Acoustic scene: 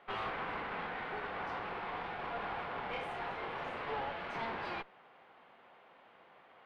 subway